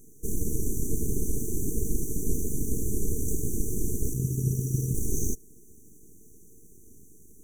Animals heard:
Black-throated Green Warbler